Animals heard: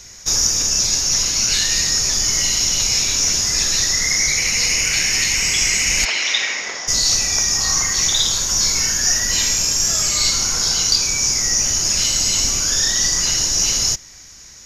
Black-faced Antthrush, Black-faced Cotinga, Cobalt-winged Parakeet, Mealy Parrot, Plumbeous Antbird, Wing-barred Piprites